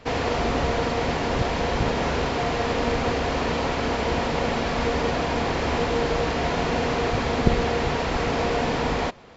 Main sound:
fan